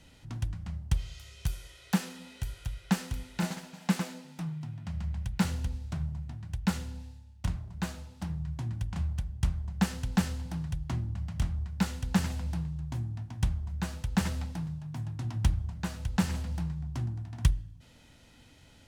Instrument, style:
drum kit, rock